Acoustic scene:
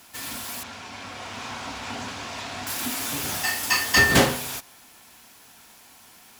kitchen